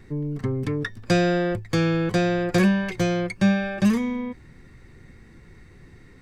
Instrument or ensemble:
acoustic guitar